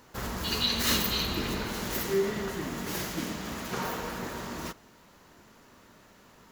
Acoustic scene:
subway station